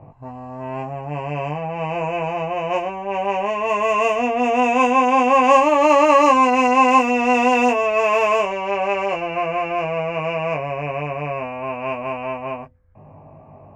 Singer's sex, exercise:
male, scales